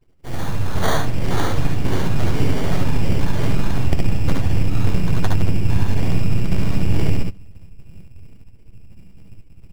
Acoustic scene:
crowded indoor